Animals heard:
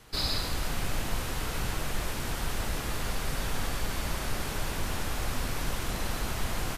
Pine Warbler